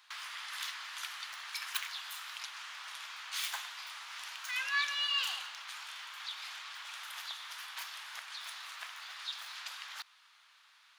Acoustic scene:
residential area